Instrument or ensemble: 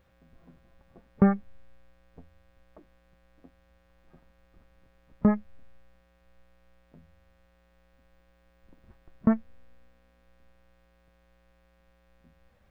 electric guitar